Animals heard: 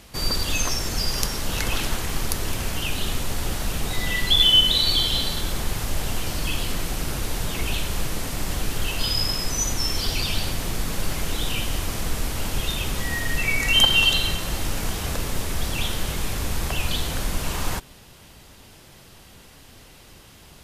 Hermit Thrush, Red-eyed Vireo